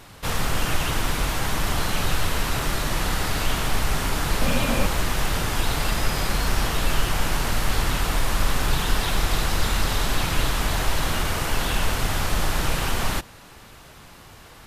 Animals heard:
Black-throated Green Warbler, Ovenbird, Red-eyed Vireo